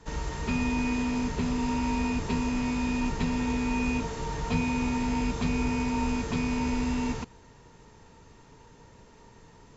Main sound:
slide rail